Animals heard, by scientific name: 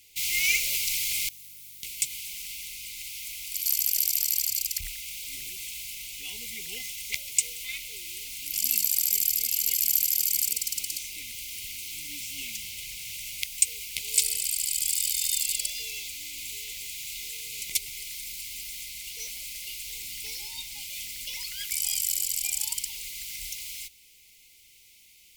Conocephalus fuscus